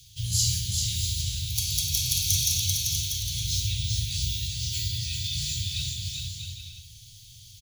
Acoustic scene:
crowded indoor